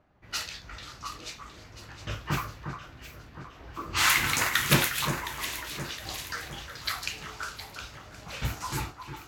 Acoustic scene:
restroom